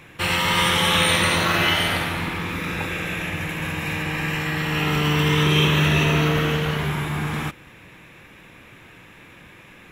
snowmobiles pass by various